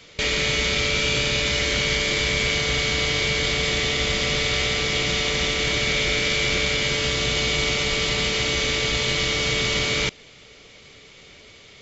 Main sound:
pump